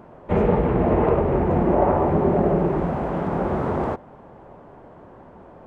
Eurofighter Typhoon. Day before Dunsfold Wings and wheels 2015. What a racket, blew the cobwebs outta the house.